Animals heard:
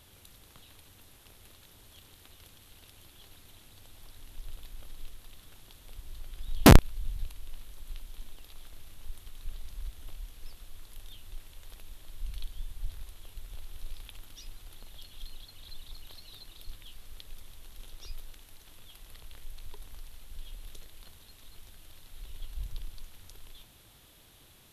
Hawaii Amakihi